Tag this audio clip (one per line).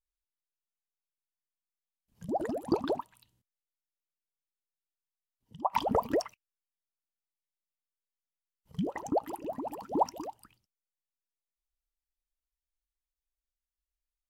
boiling
bubbling
bubbles
underwater
water
bubble